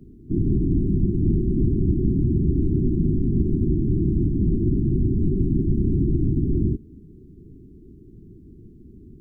Atmospheric "hyperspace" vacuum sound effect. Or the interior of your spaceship?
analog, atmospheric, lofi, telecommunication, transmitter